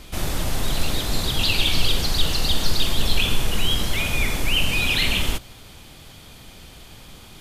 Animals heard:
Ovenbird, Red-eyed Vireo, Rose-breasted Grosbeak